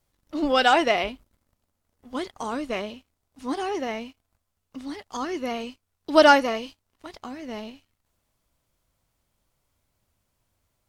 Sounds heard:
human voice